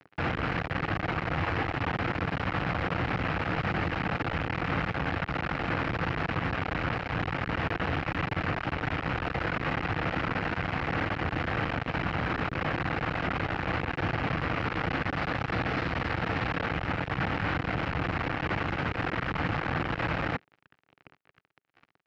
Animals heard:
Ovenbird